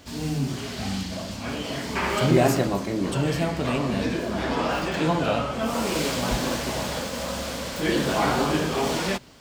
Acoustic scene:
restaurant